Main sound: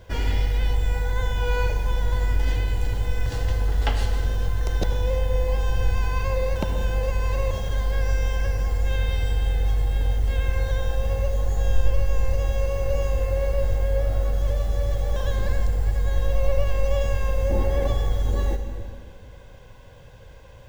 mosquito